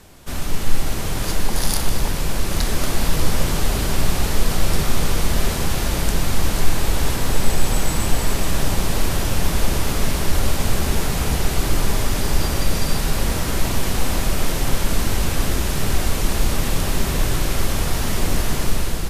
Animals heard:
Blackpoll Warbler, Yellow-rumped Warbler